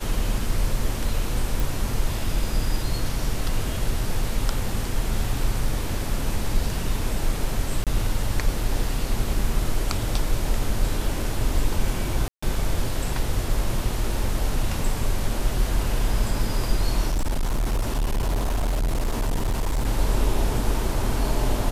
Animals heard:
Black-throated Green Warbler, Hermit Thrush